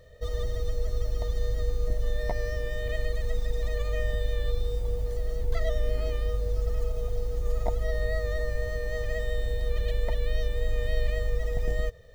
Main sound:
mosquito